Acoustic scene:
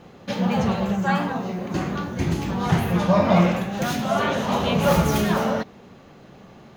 crowded indoor